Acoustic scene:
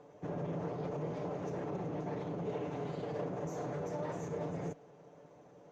subway